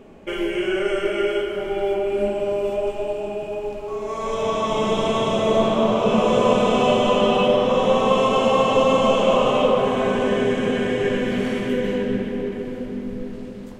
mass in croatian cathedral
I stumbled upon a very crowded mass in a large Gothic cathedral in Zagreb, Croatia. The leader is heard through church's sound system, the crowd is chanting live. Even if you are not Catholic it is overwhelming.
church, acoustic, field-recording, religion, prayer, mass, massive, cathedral